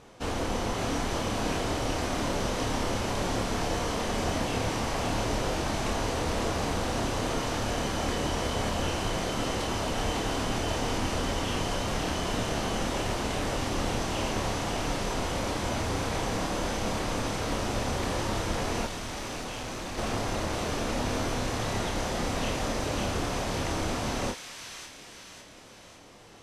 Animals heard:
Boat-billed Flycatcher